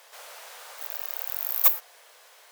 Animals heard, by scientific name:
Poecilimon obesus